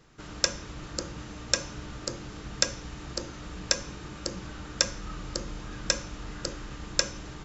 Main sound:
valve